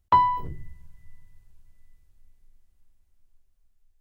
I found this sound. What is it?
realistic piano tone
grand, real, piano, Acoustic, wood